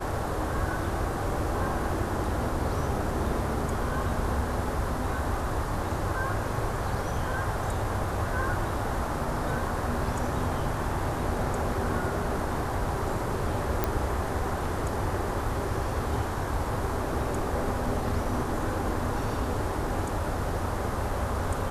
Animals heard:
Canada Goose